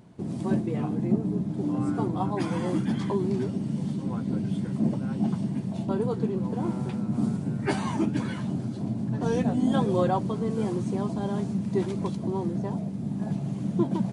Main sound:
speech